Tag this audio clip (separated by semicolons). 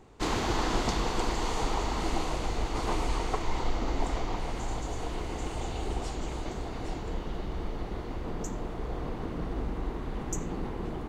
england; platform; plane; train; station; bitterne; railway